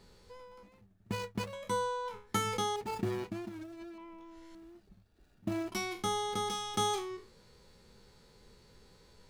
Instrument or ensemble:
acoustic guitar